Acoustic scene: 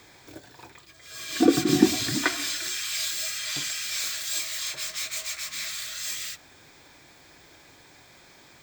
kitchen